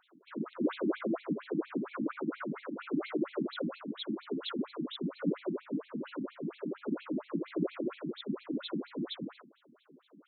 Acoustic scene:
park